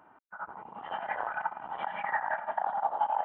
Spooky Alien Language 04
Sounds like an alien transmission from outer space. This is an example of digital signal processing since this was created from recordings of random household objects in a studio.
Sci-Fi, Language, Space, Voices, Transmission, Spooky, Alien, Outer